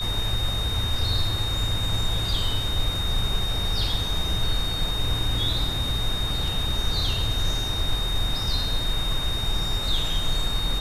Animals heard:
Black-throated Green Warbler, Blackburnian Warbler, Blue-headed Vireo